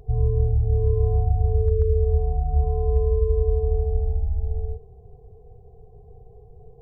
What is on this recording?
Low frequency rumble with a higher frequency drone (i guess you would call it)...
bass, drone, rumble